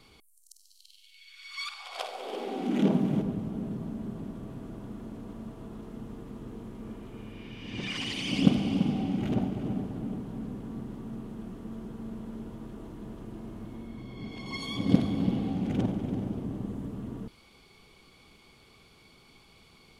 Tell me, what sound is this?
scary wipers
I created this sample by recording my broken windscreen wipers and then edit it in cool edit pro using reverse effect, reverb and time slow down effect.
horror, string, creepy, freaky